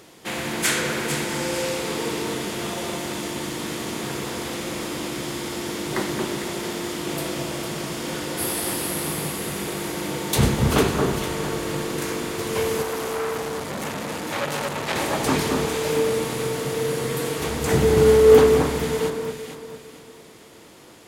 the sound of working injection molding machine - rear
sound working injection molding machine
injection, working, machine, molding, sound